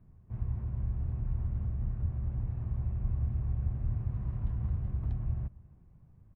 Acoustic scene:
car